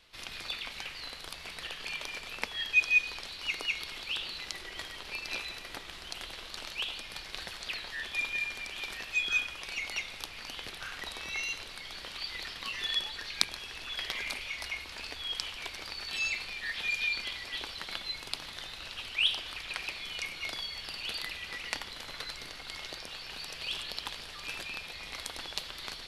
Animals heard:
Apapane, Hawaii Amakihi, Iiwi, Omao